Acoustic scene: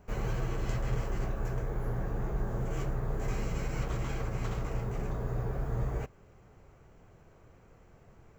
elevator